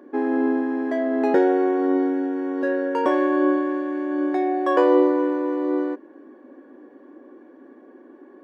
5 - jamiroquai fait du rock 2
Second version of my chiptune jamiroquai pathetic tribute (don't know if it's really a tribute, but I was thinking of their first album when I made that little shabby loop). All melodies are made with Synth1 vst.